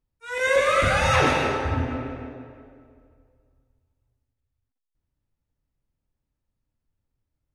An effected violin.
fx, violin